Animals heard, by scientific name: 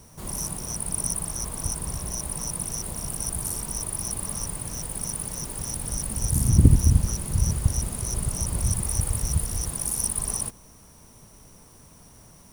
Eumodicogryllus bordigalensis